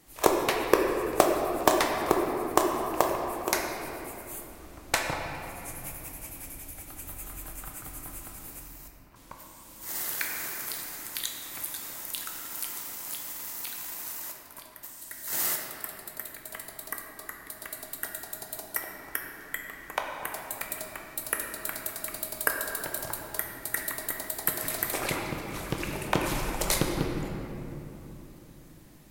SonicPostcard WB Rabia
Here's the SonicPostcard from Rabia, all sounds recorded and composition made by Rabia from Wispelbergschool Ghent Belgium
belgium, cityrings, ghent, sonicpostcards, wispelberg